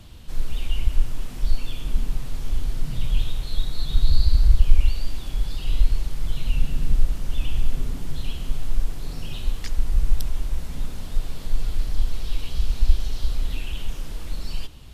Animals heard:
Black-throated Blue Warbler, Eastern Wood pewee, Ovenbird, Red-eyed Vireo